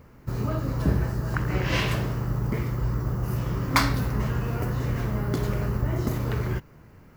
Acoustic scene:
crowded indoor